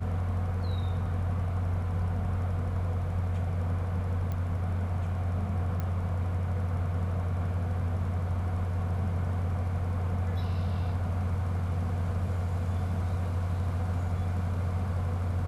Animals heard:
Red-winged Blackbird, Song Sparrow